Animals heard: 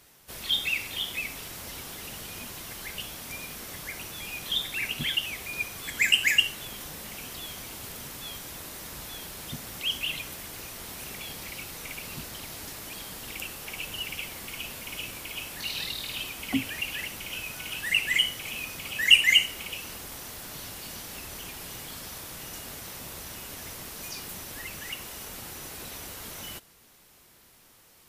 Common Bulbul, Red-fronted Barbet, White-browed Robin-Chat, Yellow-breasted Apalis